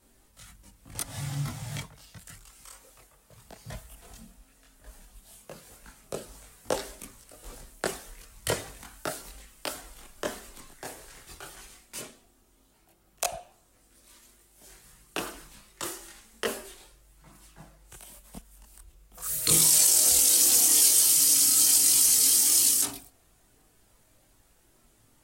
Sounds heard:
footsteps, light switch, running water